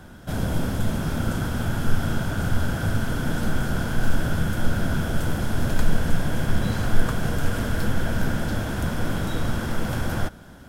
ambience in my driveway 07182013 2
Ambience recorded in my driveway at night after heavy rains.
ambience, cars, frogs, insects, night